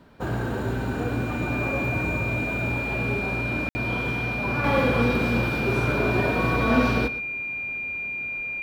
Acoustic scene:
subway station